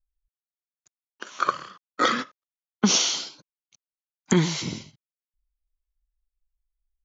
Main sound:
throat clearing